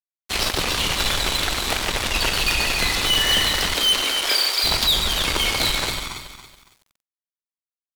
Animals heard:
Apapane, Iiwi